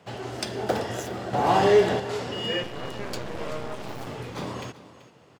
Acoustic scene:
restaurant